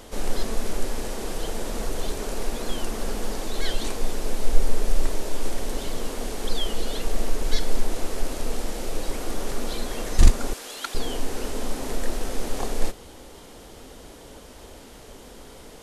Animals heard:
Hawaii Amakihi